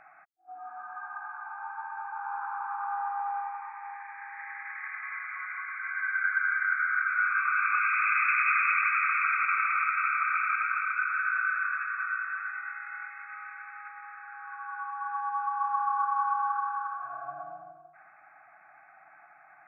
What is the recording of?
Vox Ambience
Long ambient vocal sound with spectral/harmonic envelope morphing.
ambient, spectral, voice, harmonic